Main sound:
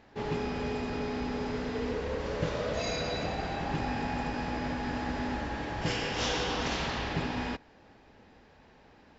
slide rail